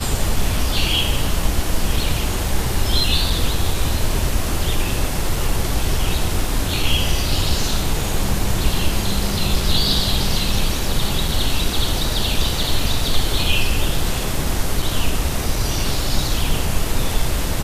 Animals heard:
Chestnut-sided Warbler, Eastern Wood pewee, Ovenbird, Red-eyed Vireo